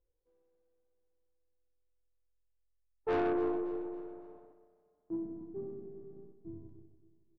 ambienta-soundtrack memorymoon magicair-whawheel live
a mellow piece synthesized with memorymoon, played live (with some touches of modulation wheel) for the 'ambienta' soundtrack.
synth, chill-out, lead, abstract, soundesign, chill, sad, cinematic, synthesizer, relaxing, mellow, chillout, relax, scoring